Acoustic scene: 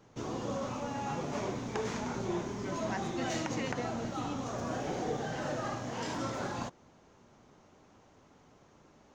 restaurant